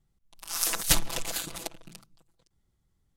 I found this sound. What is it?
open snack bag-1
Opening of a snack bag, Recorded w/ m-audio NOVA condenser microphone.
doritos, papas, chips, envoltura, bag, snack, open